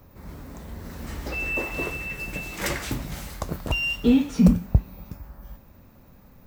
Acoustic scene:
elevator